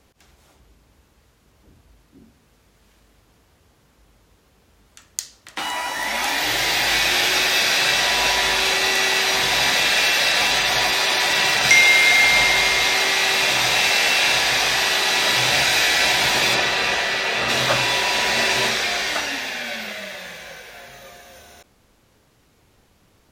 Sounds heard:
phone ringing, vacuum cleaner